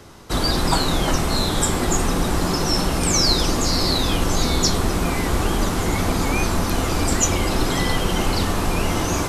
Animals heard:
Rufous-collared Sparrow, Yellow-backed Oriole